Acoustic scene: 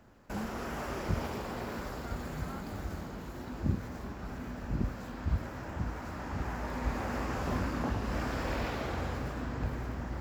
street